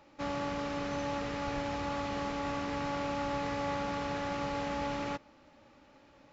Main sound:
fan